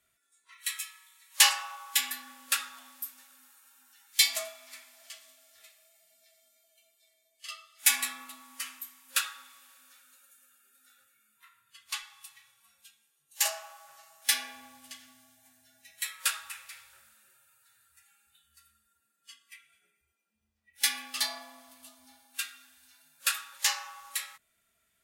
The underside of my car after ending a trip. Different parts are clicking at different rates as they cool. Kind of interesting. Might even be useful for something. Recorded with H4n and its built-in mics.